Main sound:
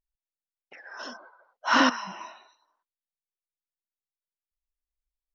sigh